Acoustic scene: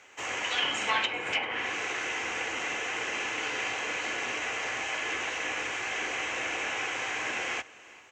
subway